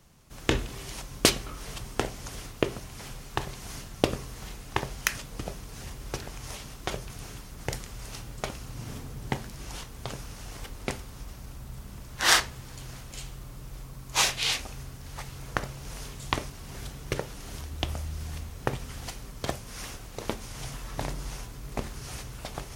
Pasos suaves 02
Pasos lentos y suaves en loseta. slow and soft Footsteps in tile.